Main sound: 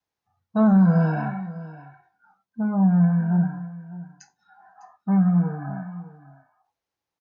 sigh